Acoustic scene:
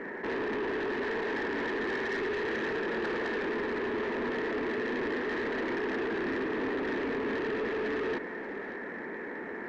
street